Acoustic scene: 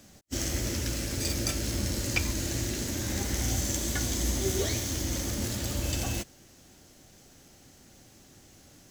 crowded indoor